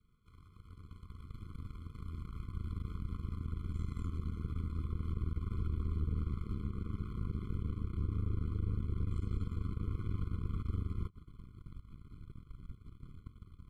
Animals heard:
Gray Catbird